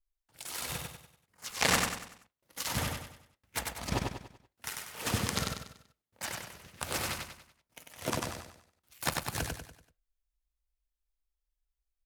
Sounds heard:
tearing